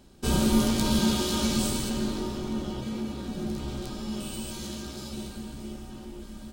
strange worlds 02 16 bit 48000khz
3 samples blended together.very spacey sound.
ambient, space, wierd